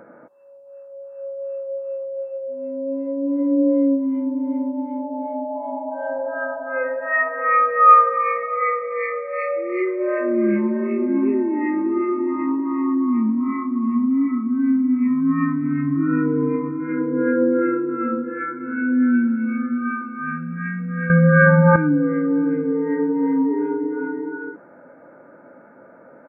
made with vst instruments
ambience, ambient, atmosphere, background, background-sound, dark, deep, drama, drone, film, hollywood, horror, mood, movie, pad, scary, sci-fi, soundscape, space, spooky, suspense, thrill, thriller, trailer